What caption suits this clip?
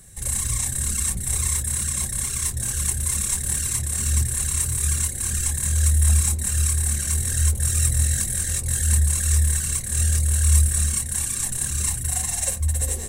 A recording of a broken elliptical exercise machine. Recorded with a Zoom H4 on 27 May 2013 in Neskowin, OR, USA.
accelerate, decelerate, elliptical, engine, exercise, hum, machine, motion, motor, squeak, whir